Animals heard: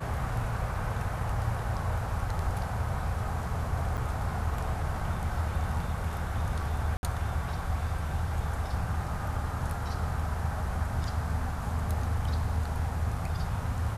Red-winged Blackbird